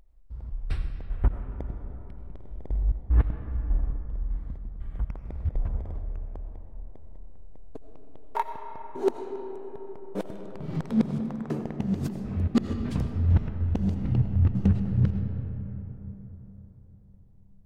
granulated beat ran through rhythm machine